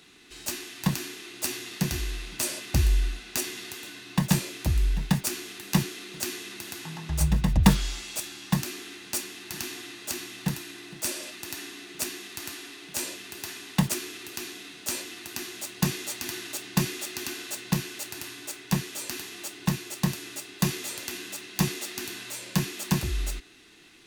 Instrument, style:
drum kit, jazz